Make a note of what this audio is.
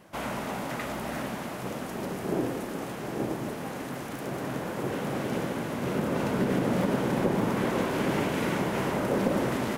A rainy afternoon in Mexico City